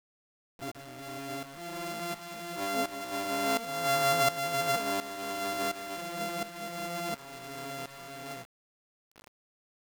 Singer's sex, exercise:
male, arpeggios